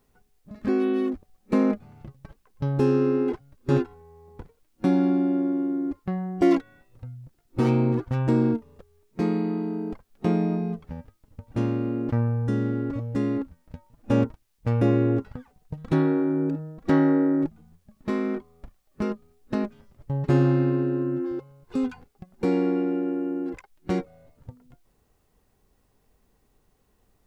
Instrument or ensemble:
acoustic guitar